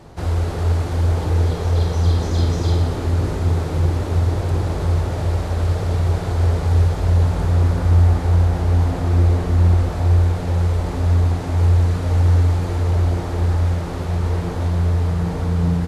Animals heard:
Ovenbird